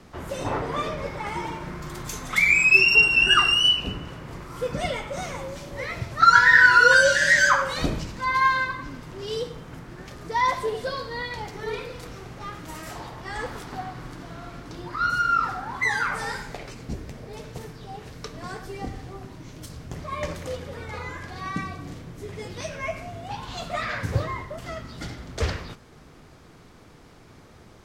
kids quebecois playing shouting backyard alley from balcony1 Verdun, Montreal, Canada
alley, backyard, balcony, Canada, from, kids, Montreal, playing, quebecois, shouting, Verdun